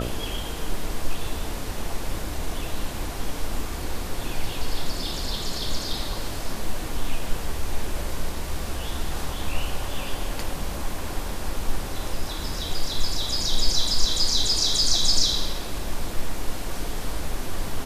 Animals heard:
Ovenbird, Red-eyed Vireo, Scarlet Tanager